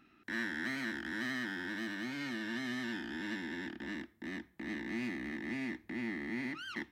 sounds produced rubbing with my finger over a polished surface, may remind of a variety of things
door, screeching, grunt, groan